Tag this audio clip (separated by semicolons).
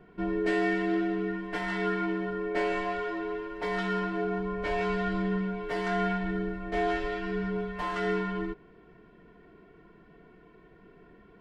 bells; Church; churchbells; Field-recording; steeg